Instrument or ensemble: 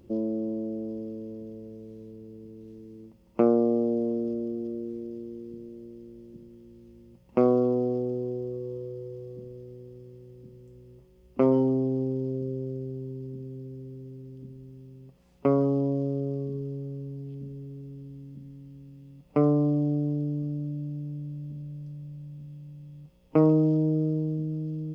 electric guitar